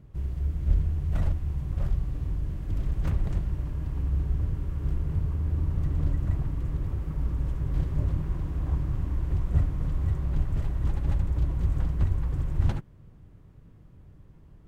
crossing tracks
Driving in my car over a bumpy road. (My car is showing its age.) I stop at a railroad crossing with about 10 cars in front of me. Amtrack Texas Eagle passes by going from Fort Worth to Dallas (left to right). It blows its horn as it passes and again as it comes to another crossing further down the tracks. ECM-99 in the back seat of my car - recorded onto SonyMD.